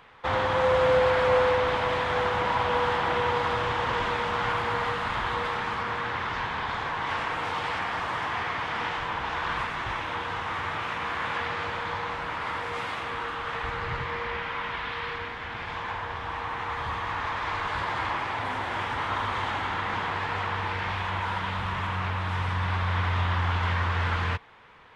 ringroad-traffic
Highway , traffic , cars, atmosphere
atmosphere, highway, Street, Traffic, Urban